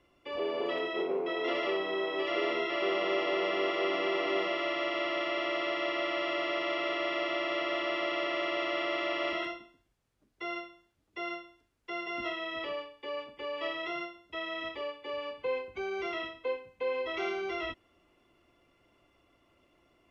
Creepy walking music
I can assure you this is original because I don't know even know how to read or play music.
This is an original track that has been made for our upcoming film. I put my cheap keyboard on the organ setting and played with it until I heard something that almost sounded intentional. More importantly, if you do use it, I would love to see what you use it for it. Please drop a link :)
Cathedral, iphone, keyboard, Organ, Music